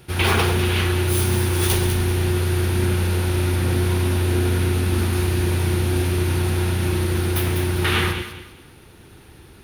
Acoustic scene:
restroom